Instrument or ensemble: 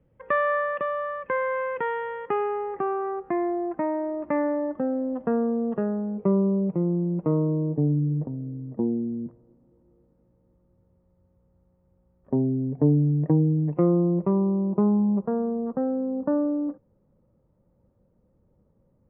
electric guitar